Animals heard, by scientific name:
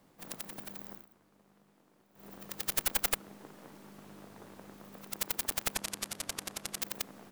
Parnassiana tymphrestos